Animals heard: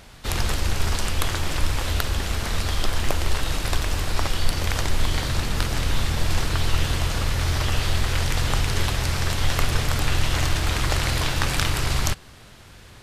Red-eyed Vireo